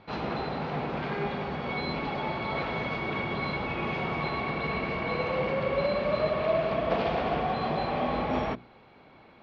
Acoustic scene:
subway station